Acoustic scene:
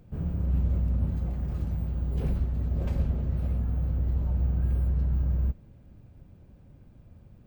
bus